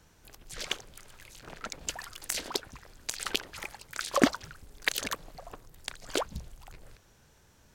walking through a puddle